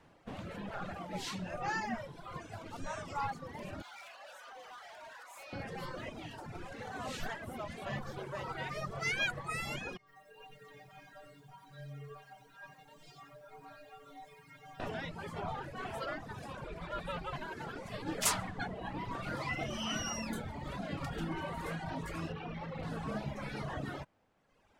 Recorded one evening at the Castlemaine Agricultural Show 2013
Recorded using the Zoom H4. I did one distant atmos as a background layer, then recorded some up close perspectives walking through the crowd getting random snotches of sounds and conversation. Put it all together with Reaper.